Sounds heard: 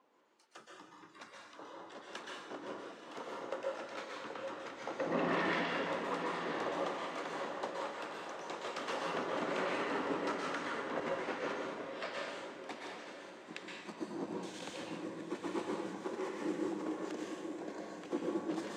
keyboard typing, wardrobe drawer open close